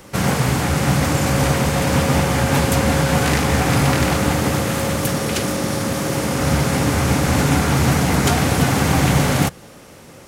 asphalt shredder working
Big shredder eating the asphalt an old road.
roadworks, street, field-recording, noise